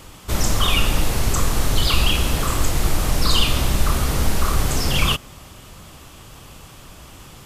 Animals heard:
Red-eyed Vireo, Unknown Mammal